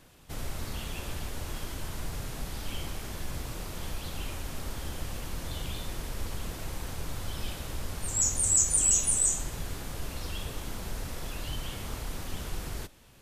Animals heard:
Blackburnian Warbler, Red-eyed Vireo